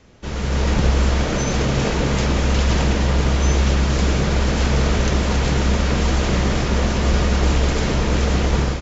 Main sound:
fan